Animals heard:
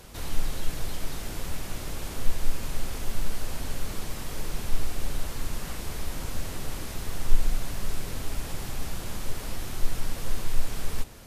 Ovenbird